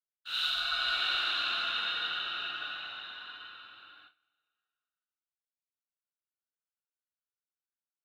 Ghost Scream
creepy, ghost